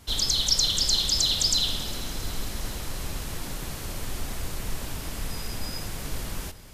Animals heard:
Black-throated Green Warbler, Ovenbird